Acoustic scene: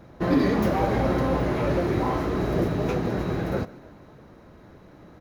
subway